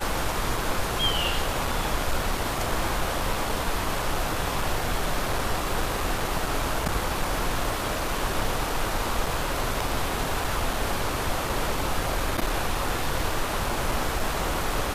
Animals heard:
Blue Jay